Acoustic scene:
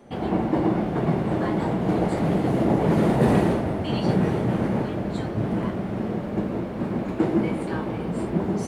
subway